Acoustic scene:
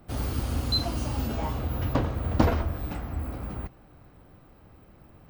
bus